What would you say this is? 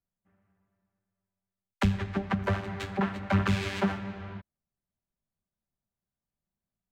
Effect Drum
effects, drum, cool